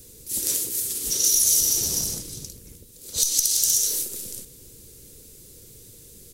Curtains Opening or Closing
I'm opening or closing curtains on a rail. Recorded with Edirol R-1 & Sennheiser ME66.